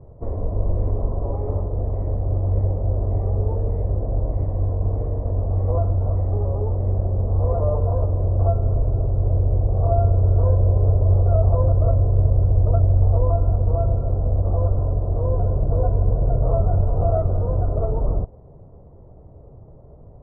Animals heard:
Canada Goose, Mallard, Tufted Titmouse